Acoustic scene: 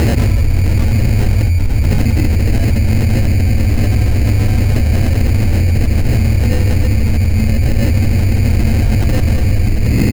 car